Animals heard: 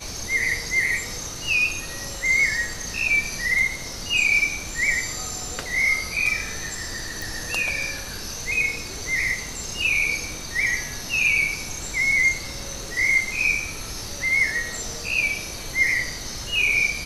Black-billed Thrush, Black-faced Antthrush, Buff-throated Woodcreeper, Undulated Tinamou